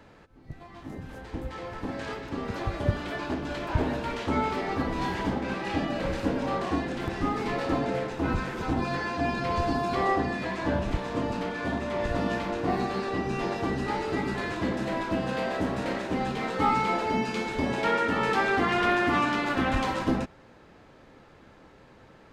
london-tunnel-by-festival-hall-south-bank
A short clip of three buskers playing a Christmas carol. Accordian, drum and, later, trumpet. In a tunnel under a bridge on the South Bank in London between Festival Hall and Tate Modern. Zoom H2, built in mikes.